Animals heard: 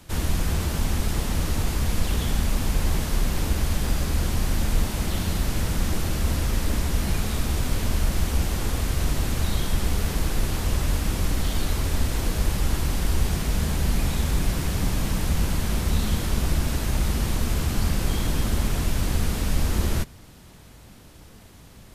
Blue-headed Vireo